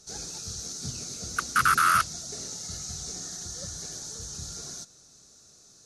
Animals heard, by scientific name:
Magicicada neotredecim